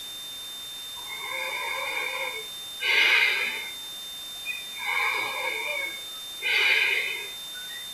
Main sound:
sigh